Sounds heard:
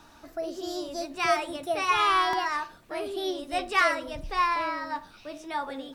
singing, human voice